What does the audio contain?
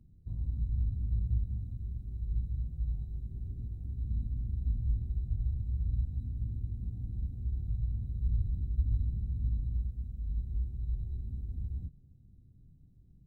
october the mexico SUN arrived to stay
future, radio, sounds, space, star, SUN, wave